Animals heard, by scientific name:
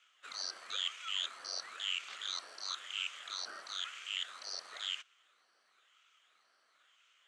Eumodicogryllus bordigalensis